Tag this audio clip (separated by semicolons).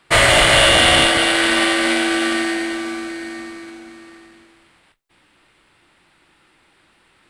Distorted; Distorted-Drum-Hit; Distorted-Drums; Distorted-One-Shot; Distorted-Single-Hit; Distorted-Splash-Cymbal; Distorted-Splash-Cymbal-One-Shot; Distorted-Splash-Cymbal-Single-Hit; One-Shot; Overblown-Splash-Cymbal; Splash; Splash-Cymbal; Splash-Cymbal-One-Shot; Splash-Cymbal-Single-Hit